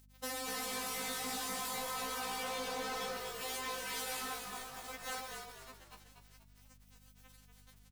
gravel sliding around 7
Foley SFX produced by my me and the other members of my foley class for the jungle car chase segment of the fourth Indiana Jones film.
gravel, sliding